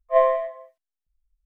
Hum 02 high 2015-06-22
a user interface sound for a game